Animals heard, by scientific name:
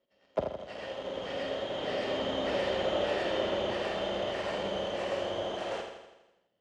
Pterophylla camellifolia